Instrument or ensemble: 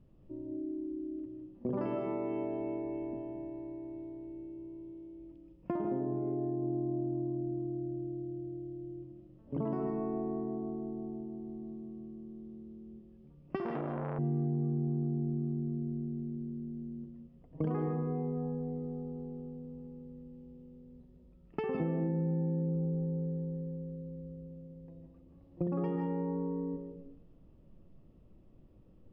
electric guitar